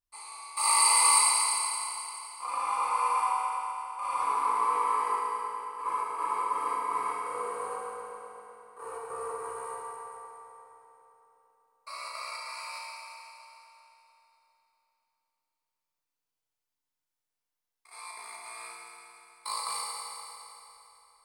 A typewriter sound vocoded by sounds of a construction area, played on a wacom tablet